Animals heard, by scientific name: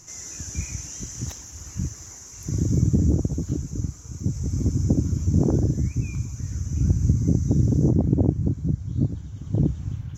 Tibicina haematodes